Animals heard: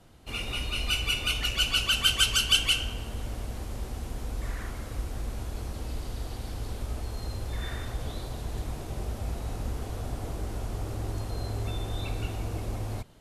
Black-capped Chickadee, Eastern Towhee, Northern Flicker, Red-bellied Woodpecker